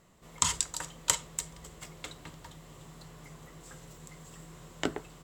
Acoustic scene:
kitchen